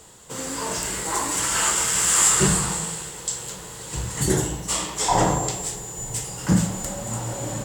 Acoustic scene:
elevator